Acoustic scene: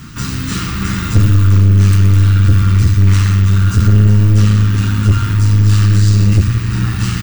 cafe